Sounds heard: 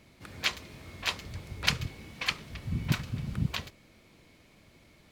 wind